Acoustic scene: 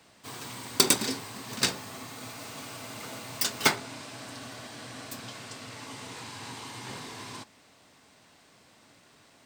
kitchen